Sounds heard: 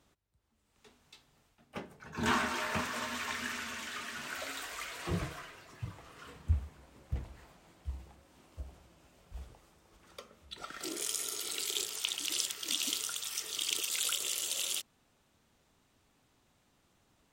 footsteps, running water, toilet flushing